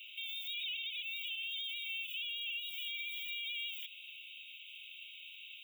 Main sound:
mosquito